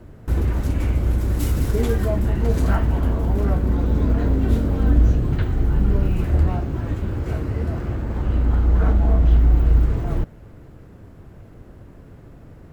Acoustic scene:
bus